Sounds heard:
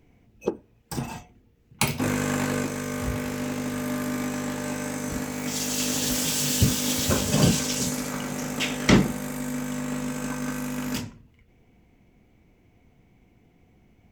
coffee machine, running water